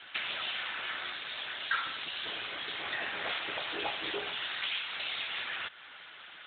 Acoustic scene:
restroom